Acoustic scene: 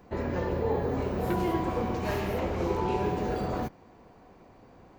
cafe